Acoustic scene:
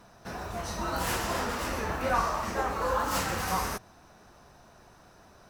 cafe